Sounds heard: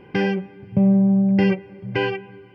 electric guitar, guitar, plucked string instrument, musical instrument, music